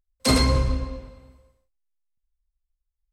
Short win result simple sound
animation, cinematic, end, fanfare, film, game, lose, movie, win, wrong